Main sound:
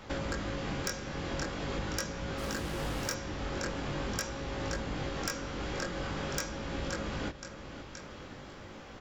valve